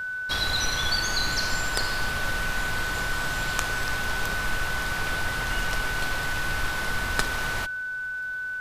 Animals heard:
Blackburnian Warbler, Winter Wren